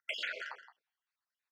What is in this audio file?
Heavy Anti Air Blaster
Gun, videgame, Pulse, Rifle, Heavy, Fire, Pew, Machine, Loud, Laser, Shot, Gunshot, Shoot, Rikochet, SciFi, Blaster, Light, Bang